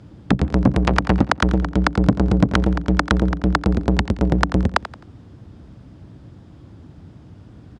this is a very bassish drumloop made with the newsCool ensemble in reaktor.
greetings from berlin!
drum, drumloop, drums, electro, granular, loop, machine, sequence, tekno, trance